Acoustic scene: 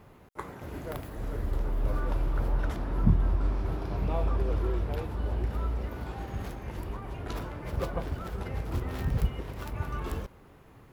residential area